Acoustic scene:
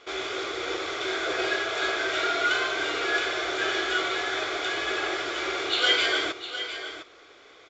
subway